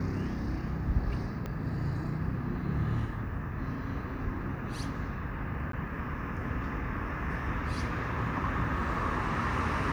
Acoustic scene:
street